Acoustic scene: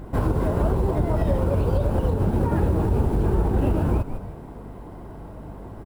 residential area